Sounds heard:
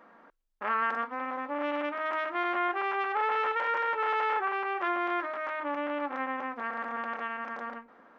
trumpet, brass instrument, musical instrument, music